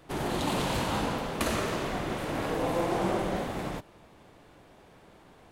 The following audios have been recorded at a bus and train station at Gandia (Valencia). They have been recorded late in the afternoon on the month of december.
movement, walking, coach, talking, travel, crowd, travelling, Valencia, Train, bus